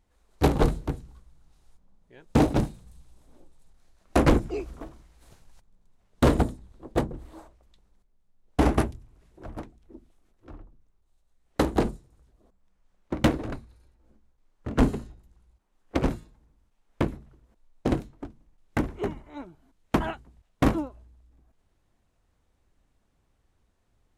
Foley man hitting a car bonnet various
Numerous recordings of a human striking a car door, bonnet etc. Designed as elements to be combined for car crash effects.
foley, accident, crash